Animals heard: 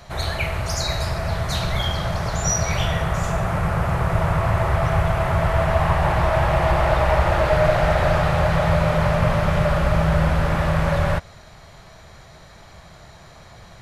Gray Catbird, Ovenbird